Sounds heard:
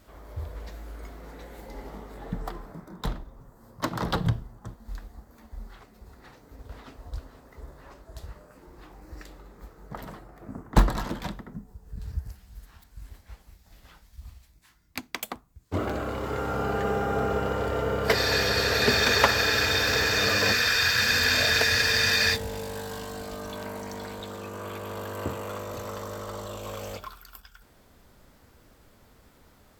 coffee machine, footsteps, running water, window open close